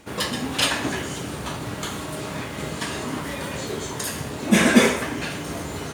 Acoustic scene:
restaurant